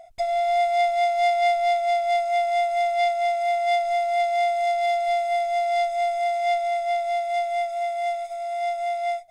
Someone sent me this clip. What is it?
long tone vibrato pan pipe F2
pan, pipe, f2